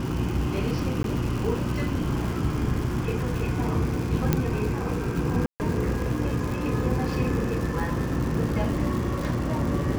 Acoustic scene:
subway